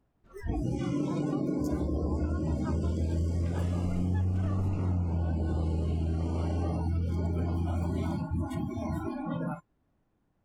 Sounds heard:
car passing by, car, motor vehicle (road), vehicle